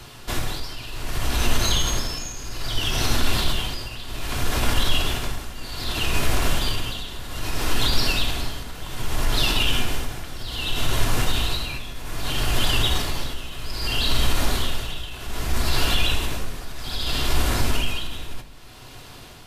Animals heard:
Black-throated Green Warbler, Northern Parula, Red-eyed Vireo